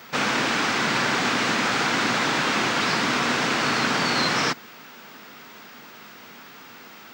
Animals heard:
Black-throated Blue Warbler